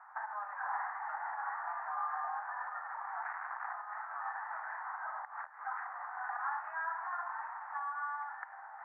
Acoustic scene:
cafe